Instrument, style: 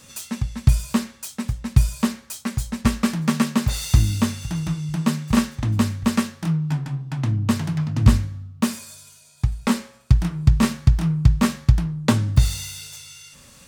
drum kit, jazz